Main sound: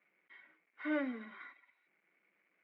sigh